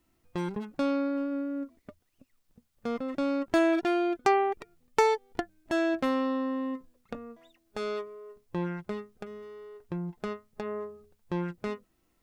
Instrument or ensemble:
acoustic guitar